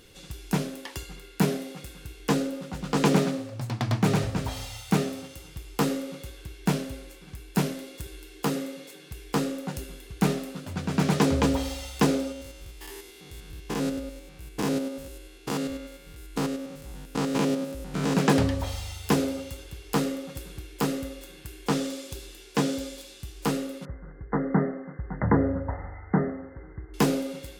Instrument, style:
drum kit, rock